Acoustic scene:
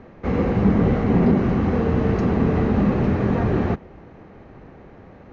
subway